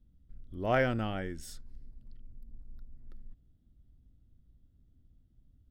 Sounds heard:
male speech and man speaking, speech, human voice